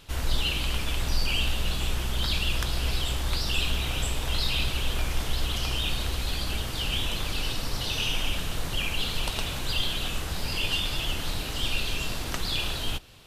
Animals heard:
Black-throated Blue Warbler, Red-eyed Vireo